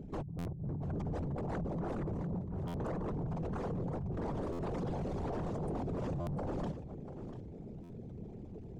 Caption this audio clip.
Lightning and Thunder Clap
12.28.2020
Thunderclap recorded from a lightning strike about 2 miles away.
Captured from a Sony a7riii onboard microphone in stereo.
EQ-ed, compressed, and applied a limiter at -3dBu.
field-recording, lightning, nature, rain, shower, storm, thunder, thunder-storm, thunderstorm, weather